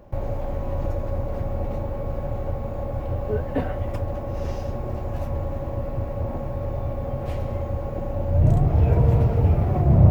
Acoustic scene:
bus